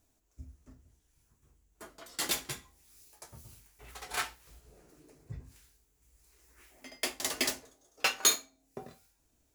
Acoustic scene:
kitchen